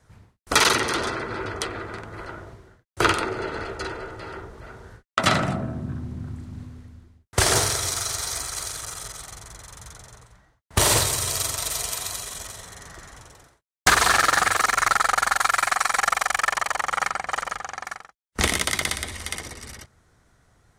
Wire explosions / vibrations
Metal wire on old country fence twanged to produce these sounds, but some evidence of rural environment in b/ground.
Look for my half-speed version too.
bang, explosion, industrial, metal, sci-fi, twang, vibration, wire